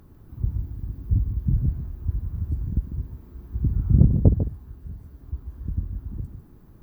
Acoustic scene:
residential area